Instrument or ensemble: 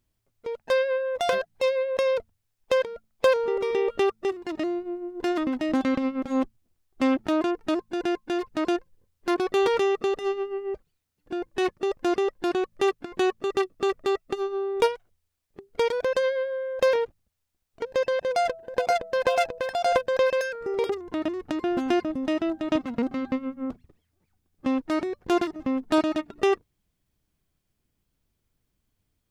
acoustic guitar